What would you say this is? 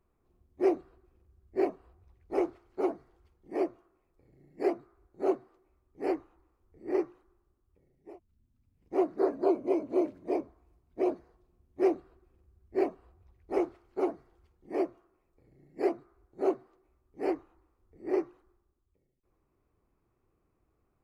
Koira haukkuu / Dog barking, a big dog, exterior (Irish wolfhound)
Iso koira haukkuu ulkona. (Irlanninsusikoira).
Paikka/Place: Suomi / Finland / Vihti, Vanjärvi
Aika/Date: 28.04.1990